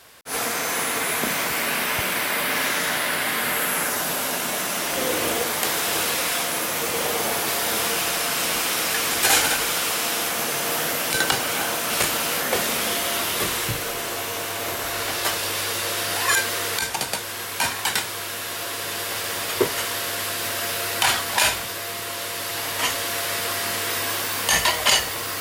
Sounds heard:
cutlery dishes, vacuum cleaner